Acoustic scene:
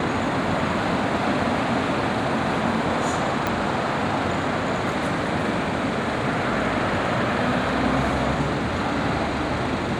street